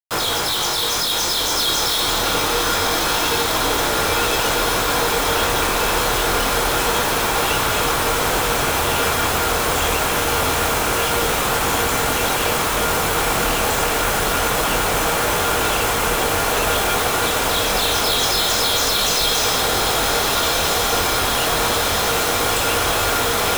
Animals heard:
Dark-eyed Junco, Ovenbird, Red-breasted Nuthatch, Red-eyed Vireo